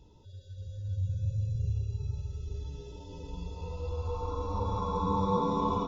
Alien Sound 1
I created these using just my voice recorded with my laptop mic and wavpad sound editor. I needed some alien type sounds for a recent project so I created these. Enjoy!
Alien-Beam-Transport, Alien-Hyperdimensional-Drive, Alien-Power-Surge